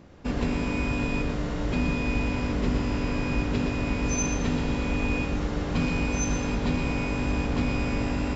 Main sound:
slide rail